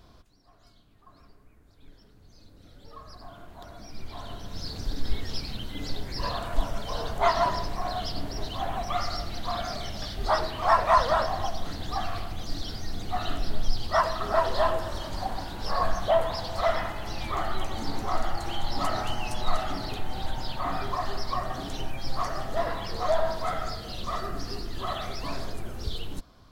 sound of garden in the center of village
panska, dogs, garden, birds, spring, morning, birdsong, nature, bird, ambience